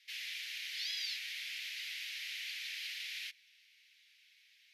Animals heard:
Hawaii Amakihi